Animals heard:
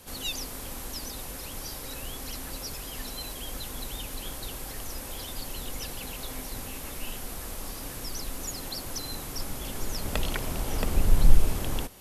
Hawaii Amakihi, House Finch, Warbling White-eye, Yellow-fronted Canary